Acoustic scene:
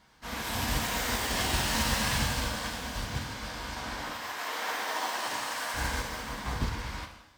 street